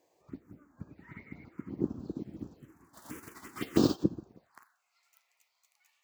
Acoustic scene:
park